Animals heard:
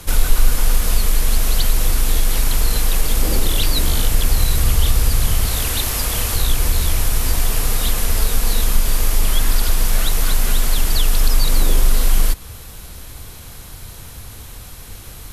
Erckel's Francolin, Eurasian Skylark